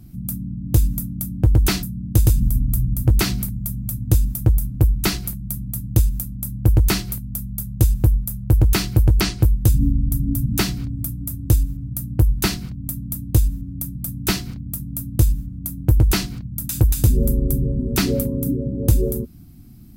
Hip Hop beat Chill , calm, music
beat, calm, chill, hip, hop, music